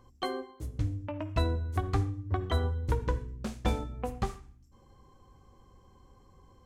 Relaxed walk along the beach.
The hammock in the shade is already in sight.
You can do whatever you want with this snippet.
Although I'm always interested in hearing new projects using this sample!